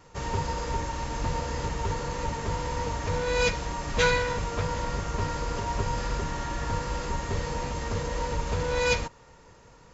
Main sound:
slide rail